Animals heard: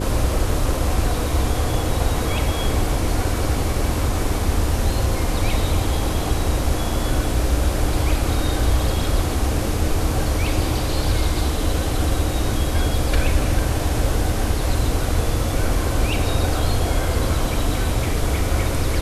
Great Crested Flycatcher